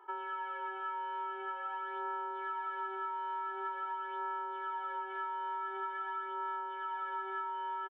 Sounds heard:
wind instrument and woodwind instrument, musical instrument, music